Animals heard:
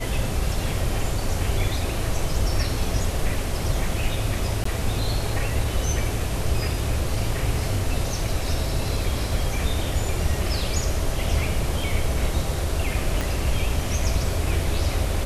Gray Catbird